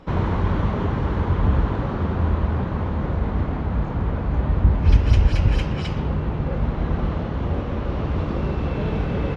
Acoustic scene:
residential area